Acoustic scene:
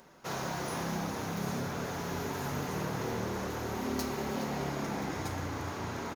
street